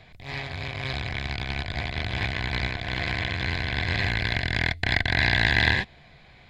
scratch.long.05
daxophone, friction, idiophone, instrument, wood